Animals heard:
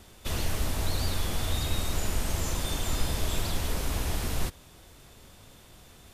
Blackburnian Warbler, Eastern Wood pewee, Red-eyed Vireo